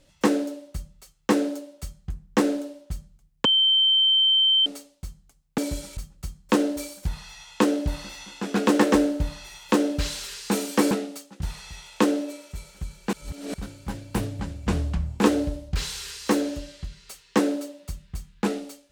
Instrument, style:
drum kit, rock